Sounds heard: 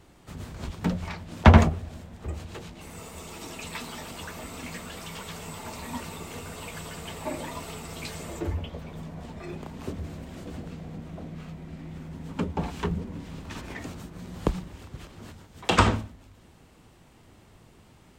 door open close, running water